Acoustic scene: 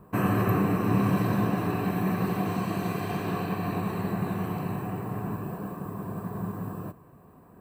street